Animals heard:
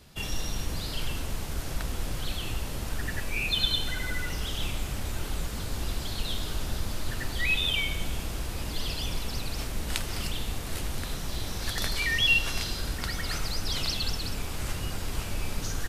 American Robin, Black-and-white Warbler, Chestnut-sided Warbler, Ovenbird, Red-eyed Vireo, Wood Thrush